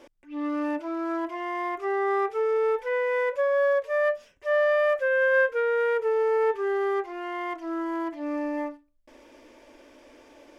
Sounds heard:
wind instrument and woodwind instrument, musical instrument, music